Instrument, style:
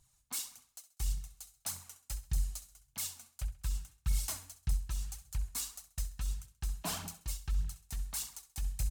drum kit, rock